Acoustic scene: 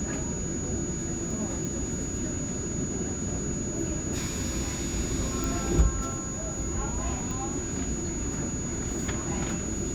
subway